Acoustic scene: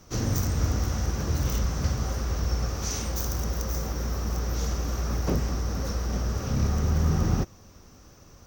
bus